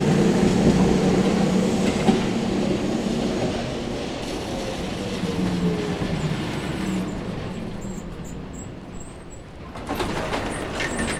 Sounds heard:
vehicle